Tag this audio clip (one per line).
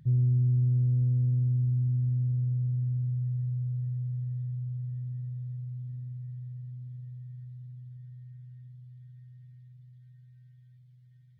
chords
distorted
distorted-guitar
distortion
guitar
guitar-chords
rhythm
rhythm-guitar